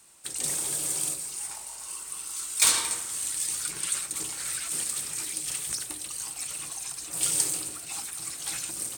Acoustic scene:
kitchen